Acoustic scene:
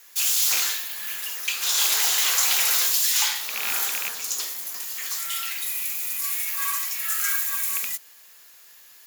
restroom